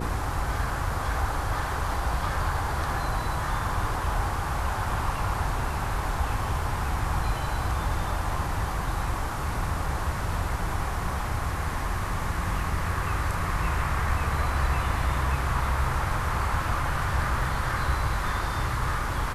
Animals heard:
American Crow, Black-capped Chickadee, Northern Cardinal